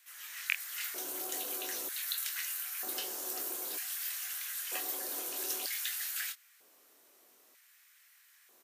lugnie charlotte 2016 2017 RunOff
This sound represents the sound runoff. We can hear water flowing, with repercussions of the water that creates a small puddle.
Runoff, Water, Puddle